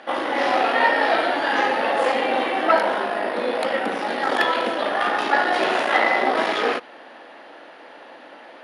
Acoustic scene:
cafe